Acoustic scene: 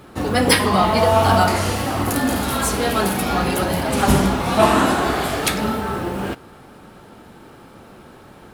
cafe